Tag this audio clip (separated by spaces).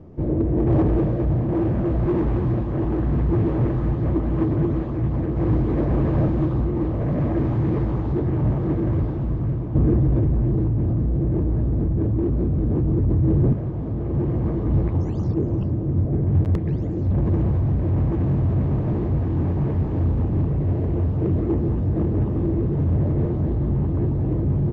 experimental generative sci-fi electronic processed ambience alien soundscape